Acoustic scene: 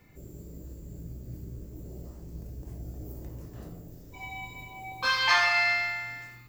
elevator